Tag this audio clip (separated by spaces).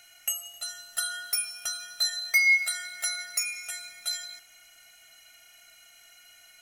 bell clarion loop ring telephone